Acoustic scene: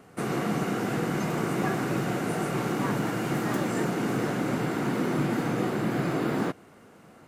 subway